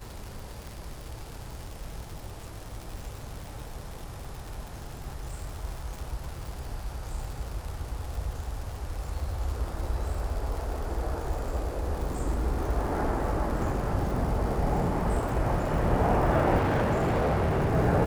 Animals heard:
unidentified bird